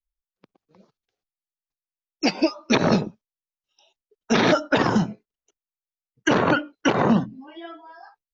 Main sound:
cough